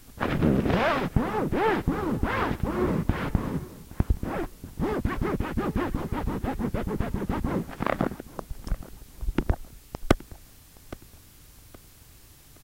touching a plastic ruler
ambient, contact-mic, perception